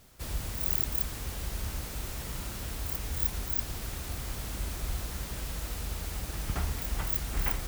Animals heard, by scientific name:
Modestana ebneri